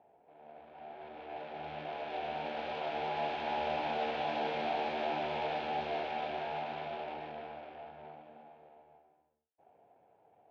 Buzzsaw Addiction
Noisy Pad sound, similar to that of a saw.
pad, single-hit, edison